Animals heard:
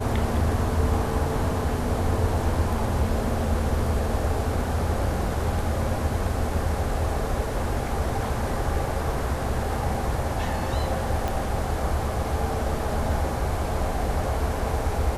Wood Duck